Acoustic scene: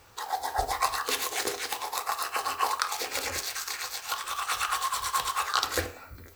restroom